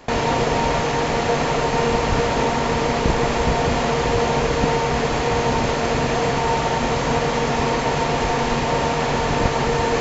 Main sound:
fan